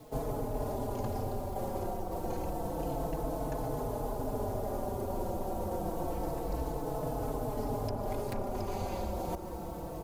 east greenland vestfjord 20060912
Distant iceberg calves in Vest Fjord. Marantz PMD 671. Sennheiser 416.
icalving, ceberg